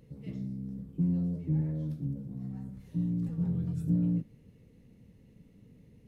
Preparing for music performance. Some bass notes, guitar chords and drum hits. Recorded with Zoom H1 at Music Contest at Košice.